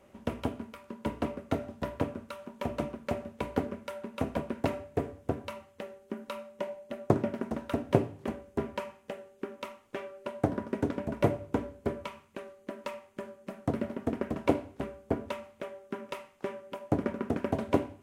Mridangam-Khanda
A short theka in khanda nade (Pentuple meter) on the Mridangam.
Adi-taala, Carnatic-music, CompMusic, Indian-percussion, Khanda, Mridangam, Pentuple-meter